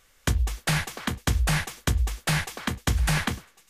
Another of my beats. Made in FL studio, using mostly Breakbeat Paradise.